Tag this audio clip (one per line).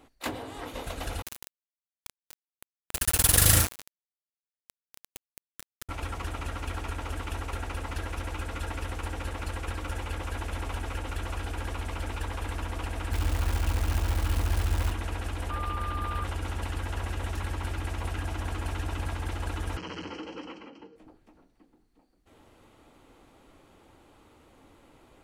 start
engine
shutdown